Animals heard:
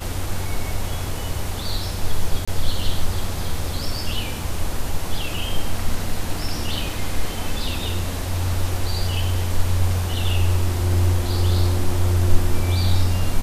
Hermit Thrush, Ovenbird, Red-eyed Vireo